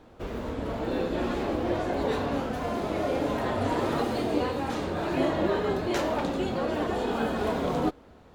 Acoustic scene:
cafe